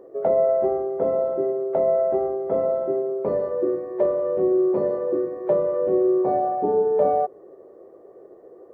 Dark loops 028 piano 80 bpm
80, 80bpm, bass, bpm, dark, loop, loops, piano